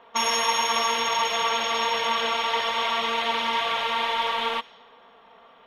dead Verstorben
cinematic, synthesiser, planet, atmosphere, Melody, jupiter, technique, drone, sadness, reverb, venus, mars, voice, saturn, synth, space, sound-design, Background, mekur, processed, sci-fi, choir, ambience, Soundscapes, soundscape, thunder, UranusAtmospheres